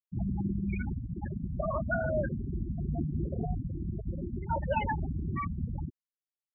Halloween Street02
Hamilton Park is an old neighborhood just beyond the city limits of a mid-sized Pennsylvania town. It feels suburban but the houses are close together, which makes it ideal for trick-or-treaters.
This recording is a portion of the street sounds of Halloween night. I slung a small stereo mic out of the third story window on the street side of my house. With the stereo field oriented up and down the street it's possible to hear groups of children (and cars) traveling for several blocks.
There are people handing out treats at the house I'm in, the house directly across the street, and several nearby houses, but talking and other sounds from the people directly below are greatly attenuated by porch roofs. The loudest voices are heard from people in the street just in front of the house.
I used the supplied "T" stereo mic on a three-foot long boom propped out the window. There was very little wind, fortunately, as the gain was just about full up.